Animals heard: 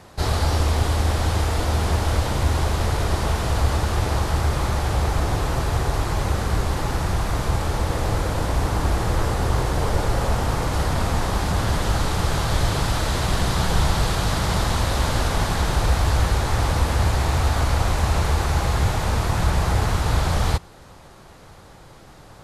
Common Yellowthroat